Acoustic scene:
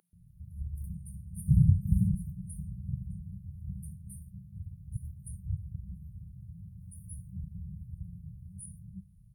bus